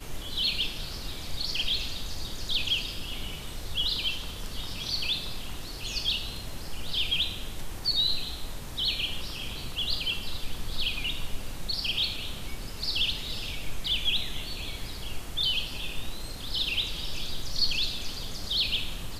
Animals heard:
Eastern Wood pewee, Ovenbird, Red-eyed Vireo